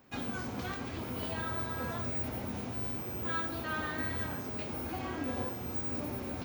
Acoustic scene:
cafe